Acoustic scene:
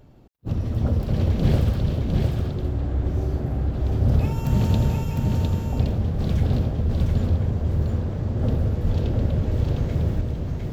bus